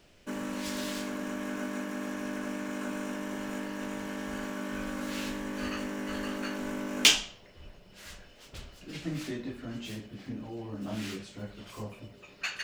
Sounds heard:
coffee machine, cutlery dishes